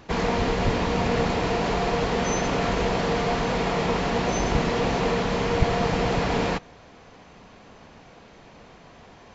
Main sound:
fan